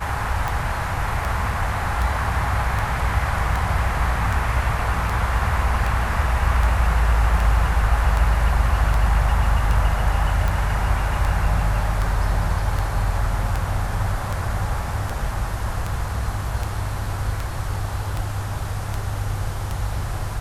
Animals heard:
Northern Flicker